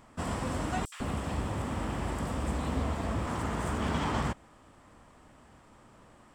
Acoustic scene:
street